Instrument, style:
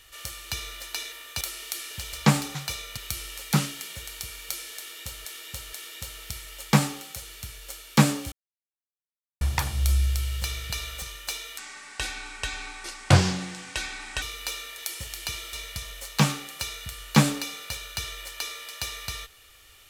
drum kit, latin